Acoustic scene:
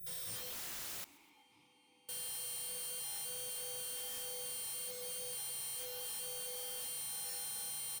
park